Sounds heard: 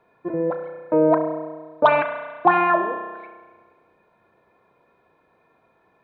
guitar, plucked string instrument, musical instrument, music